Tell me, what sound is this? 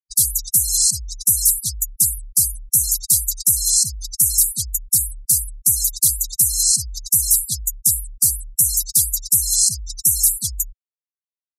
Drum loop 5
Tempo is 82(or 164). Used these in a personal project. Made with CausticOSX.